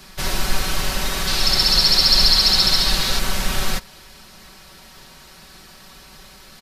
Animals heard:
Pine Warbler